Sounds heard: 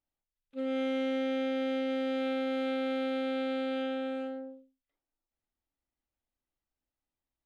wind instrument and woodwind instrument, musical instrument, music